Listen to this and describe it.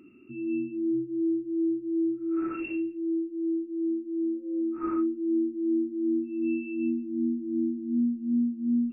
Eerie Synth Soundscape 2
alien, barren, eerie, electronic, experimental, glass, processed, sci-fi, Soundscape, synth, synthetic